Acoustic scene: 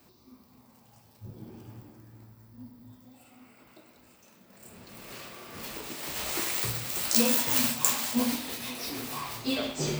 elevator